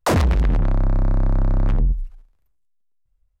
Hardstyke Kick 16
bassdrum, distorted-kick, distrotion, Hardcore, Hardcore-Kick, Hardstyle, Hardstyle-Kick, Kick, layered-kick, Rawstyle, Rawstyle-Kick